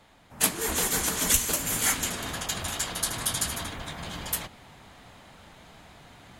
1970 VW Bug Engine Cranking 2
Using a Zoom H2n to record the sound of my 1970 VW Beetle as I started it. It hadn't been started in a couple of months and needed extra cranking.
Bug, Beetle, motor, starter, starting, engine, old, car, VW